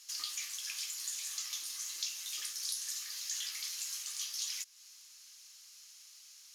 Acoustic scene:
restroom